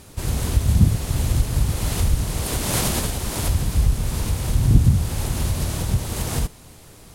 A recording of the wind in the trees on UMBC's Campus, with the tags on the trees swinging in the wind.